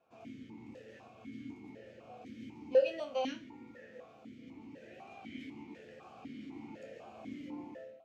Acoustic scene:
crowded indoor